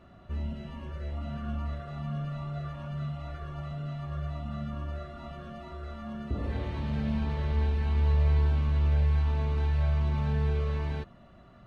Tension building intro
A little tension build-up I made for a friend of mine
Classical, Intro, Orchestral, String, Strings, Tension, Timpani, Violin